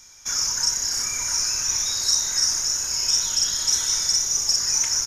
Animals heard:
Barred Forest-Falcon, Dusky-capped Greenlet, Piratic Flycatcher, Thrush-like Wren